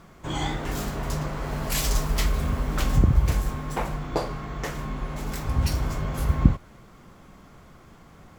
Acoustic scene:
elevator